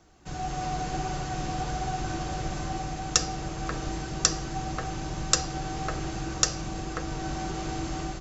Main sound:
valve